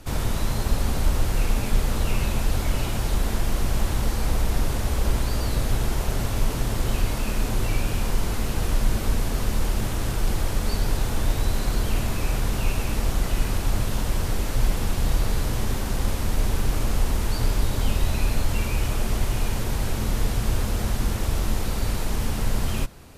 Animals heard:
American Robin, Eastern Wood pewee, Ovenbird